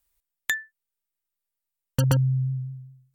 Correct and Incorrect Chime
Singular correct, and incorrect tones.
bell, chime, chimes, correct, ding, incorrect, quiz, tone